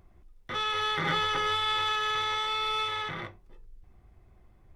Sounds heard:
bowed string instrument, musical instrument, music